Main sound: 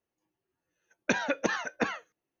cough